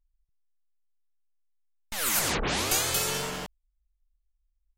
147 IDK melody 04
idk melody synth
idk, melody, synth